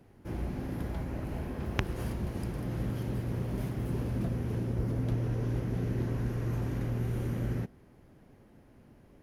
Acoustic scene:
subway